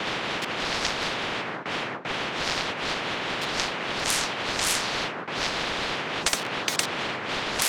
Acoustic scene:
kitchen